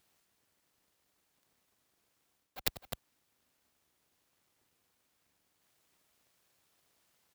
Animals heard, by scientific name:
Eupholidoptera latens